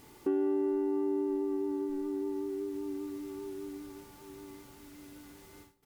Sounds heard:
guitar, plucked string instrument, musical instrument, music